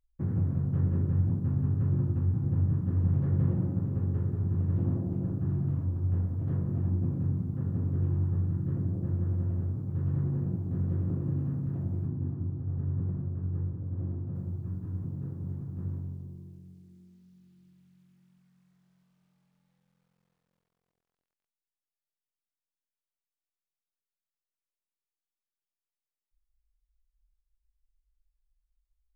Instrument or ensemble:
timpani